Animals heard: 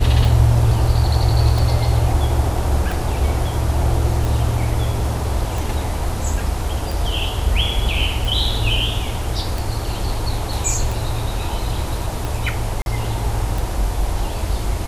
American Robin, Red-winged Blackbird, Scarlet Tanager, unidentified bird